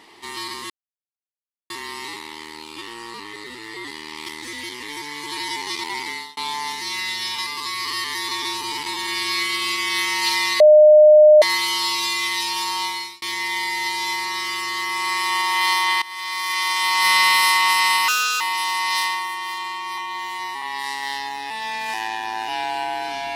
An Guitar From Grassy Swamp
hi
Antarctica, Guitar